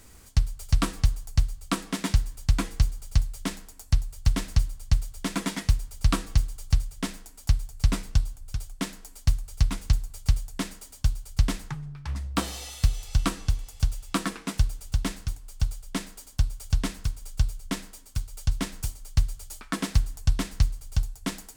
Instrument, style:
drum kit, rock